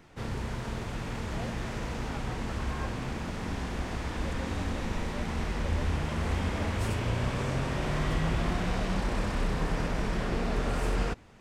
Calidoscopi19 Felip II 1
Urban Ambience Recorded at Felip II / Meridiana in April 2019 using a Zoom H-6 for Calidoscopi 2019.
Energetic, SoundMap, Traffic, Congres, Humans, Annoying, Complex, Construction, Calidoscopi19, Chaotic